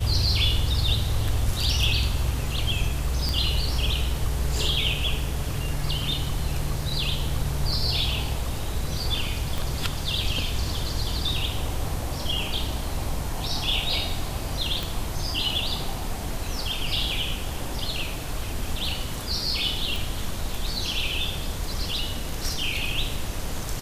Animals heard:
Eastern Wood pewee, Ovenbird, Red-eyed Vireo